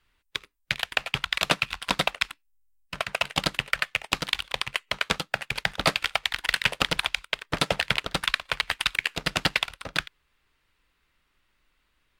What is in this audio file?
Some typing on a standard desktop PC keyboard (but you may use it as the sound of a laptop keyboard too). Recorded with a dynamic mic and a directional, condenser mic in a small room, filtered and compressed to minimize noise.